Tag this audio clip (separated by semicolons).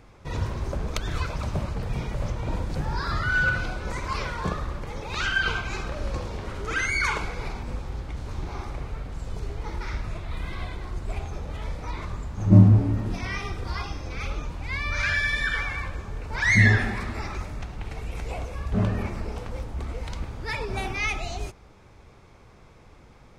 scream; Bergen; screaming; Norwegian; Elemtentary; School; Norway; bell; shouting; play; kindergarten; school-yard